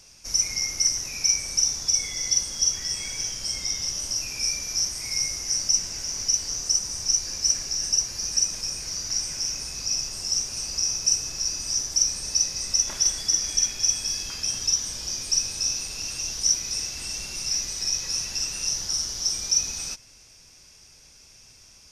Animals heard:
Amazonian Grosbeak, Black-faced Antthrush, Elegant Woodcreeper, Hauxwell's Thrush, Solitary Black Cacique, Thrush-like Wren